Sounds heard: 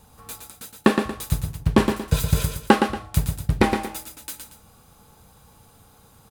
drum kit, percussion, musical instrument, music